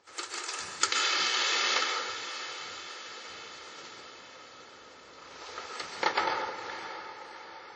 A call from an old rotary phone